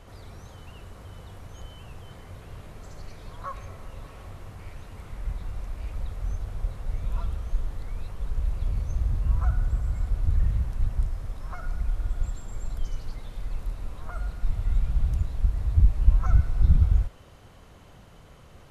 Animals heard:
Black-capped Chickadee, Canada Goose, Mallard, Northern Cardinal, Red-bellied Woodpecker, Red-winged Blackbird, Tufted Titmouse